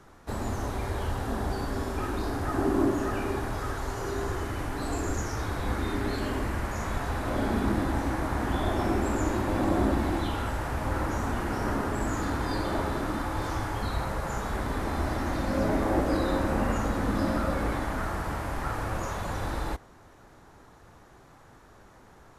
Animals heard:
American Crow, Black-capped Chickadee, Gray Catbird